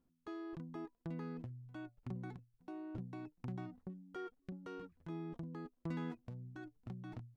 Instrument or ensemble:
acoustic guitar